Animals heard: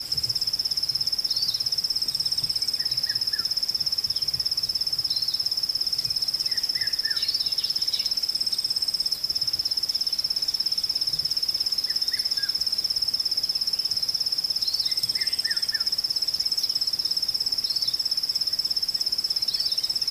Fork-tailed Drongo, Red-chested Cuckoo